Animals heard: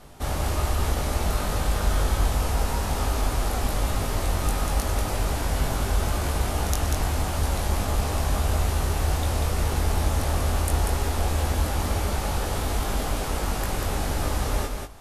Canada Goose